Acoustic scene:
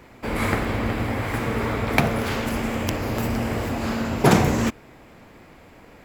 subway station